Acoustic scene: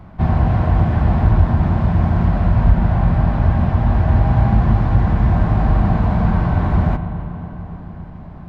car